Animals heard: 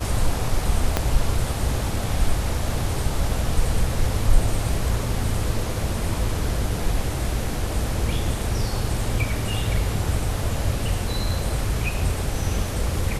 Gray Catbird